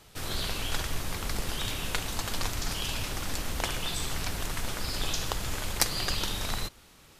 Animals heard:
Eastern Wood pewee, Red-eyed Vireo